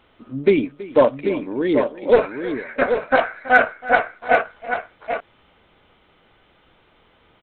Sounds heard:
male speech and man speaking, speech, human voice